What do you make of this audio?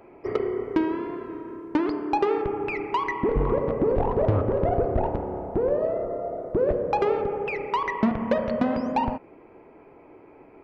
Random repetition RAW
Korg Monotribe processed by a Doepfer A-100. (BBD and A-199 Spring Reverb)
The clock source is semi-randomized by an LFO and Korg SQ-1.
Recorded with a Zoom H-5 and transcoded with ocenaudio.
nasty, Eurorack, bell, radiophonic, noisy, retro, sound-design, sound, future, Science-Fiction, fx, raw, alien, experimental, modular, sequence, west-coast, synthesizer, electronic, synth, 70s, weird, sci-fi, 60s, random